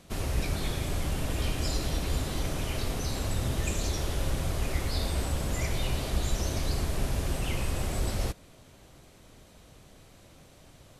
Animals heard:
Black-capped Chickadee, Gray Catbird